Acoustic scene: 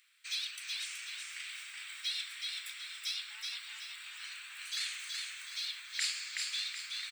park